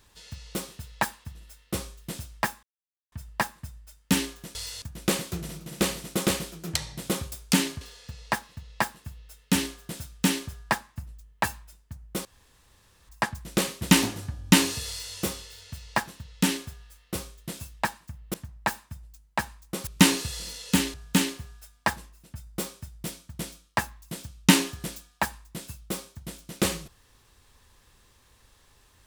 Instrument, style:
drum kit, reggae